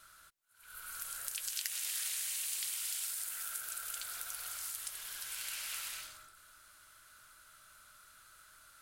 water sea spray E02
A hose spray nozzle spraying while passing the mic. Can be used as sweetener for sea spray hitting the deck of a ship.
hose, nozzle, sea-spray, ship, spray, water